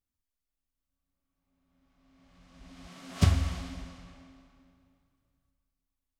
Drum Hit 1 FF038
1 solo beat on a drum. Build-up and then quick beat. Air movement. Medium pitch.
Drum-hit, Drum